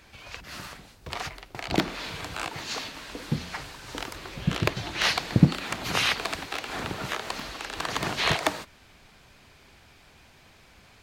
Steam Iron used on board
Ironing with a steam iron